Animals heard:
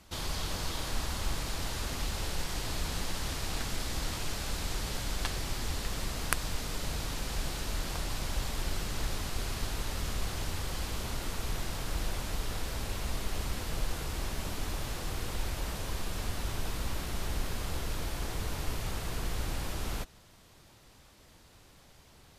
Ovenbird